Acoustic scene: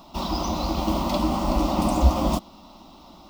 residential area